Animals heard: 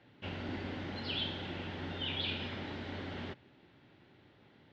Red-eyed Vireo